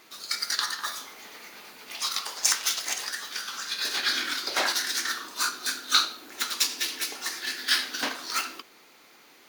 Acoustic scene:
restroom